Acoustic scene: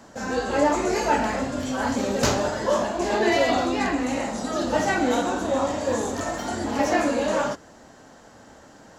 crowded indoor